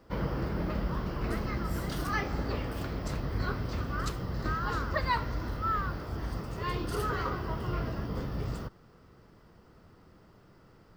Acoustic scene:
residential area